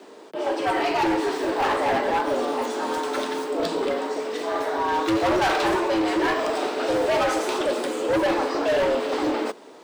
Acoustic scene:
crowded indoor